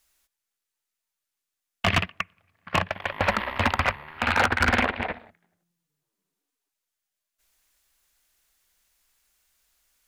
Sampler Tree Falling
created by crunching crisps in my mouth and slowing it down with door creak added